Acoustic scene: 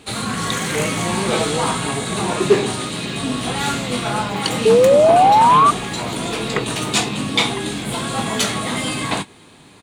crowded indoor